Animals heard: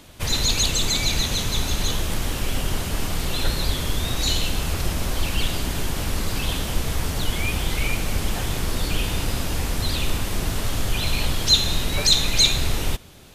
American Robin, Eastern Wood pewee, Red-eyed Vireo, Tufted Titmouse